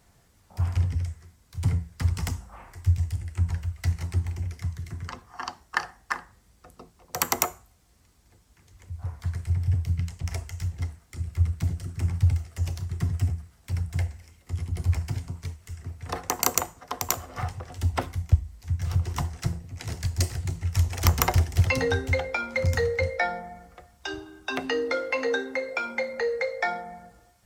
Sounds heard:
keyboard typing, phone ringing